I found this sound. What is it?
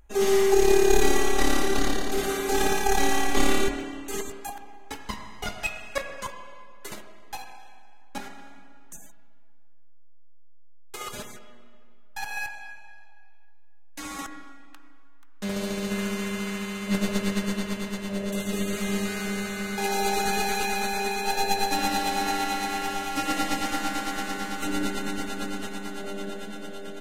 experimental 8 bit audio research 3
Old experiments using a simple 8 bit VST controlled by a midi keyboard. Recorded in real time by messing around with my effects rack in my DAW, changing effect orders on the fly, disabling and enabling things etc. Very fun stuff :D
dissonant, broken, experimental, lo-fi, effects, noise, vgm, computer, glitch, alien, harsh, 8-bit, chiptune